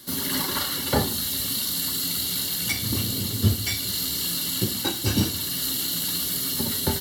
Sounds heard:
cutlery dishes, running water